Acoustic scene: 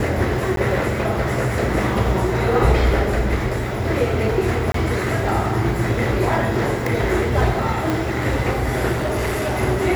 crowded indoor